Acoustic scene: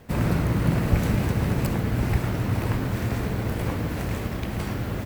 residential area